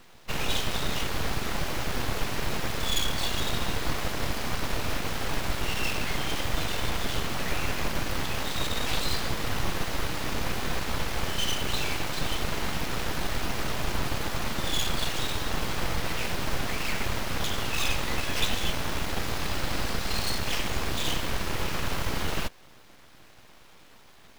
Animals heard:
Black-headed Grosbeak, Hermit Thrush, Orange-crowned Warbler